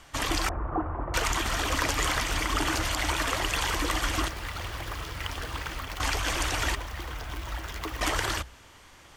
Running Stream with rocks splashing, rubbing, gravel, walking
Recorded with an iPhone SE. A soothing steady stream with some nearby pebbles being lightly tossed into the water. Some rubbing of hands & rocks, and light walking on nearby stones. Some light humming from a nearby road.
Thank you for using my sound for your project.
splash, crunch, plunk, pebbles, river, relaxing, nature, creek, soothing, walking, gentle, flow, relax, flowing, ambient, rocks, water, water-flow, stream, field-recording, babbling, brook, stones, rubbing